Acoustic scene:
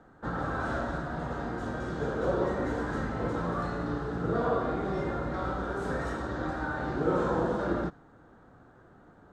cafe